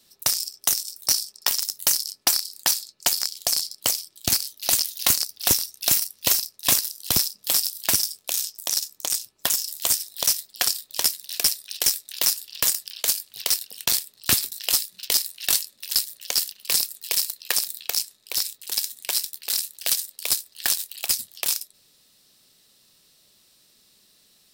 Battery hitting Vitamin bottle with few vitamins left
MTC500-M002-s14, sounds